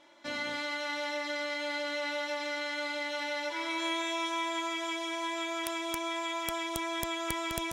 Grey Sky Piece
Melancholic piece of music with strings and a minimal beat. Made quite some time ago in Reason 3.
ambience, ambient, atmospheric, classical, dark, grey, grey-sky, melancholic, melancholy, strings, synth, threatening